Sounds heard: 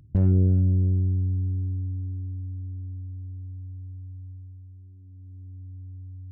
bass guitar, guitar, plucked string instrument, musical instrument, music